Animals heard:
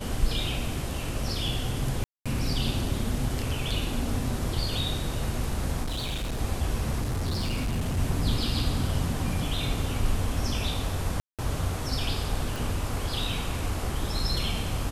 Red-eyed Vireo